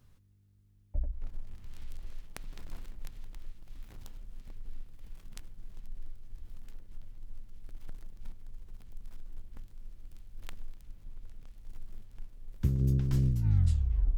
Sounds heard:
crackle